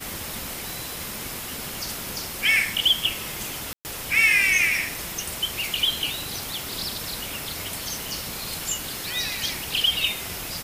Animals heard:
Common Bulbul, White-bellied Go-away-bird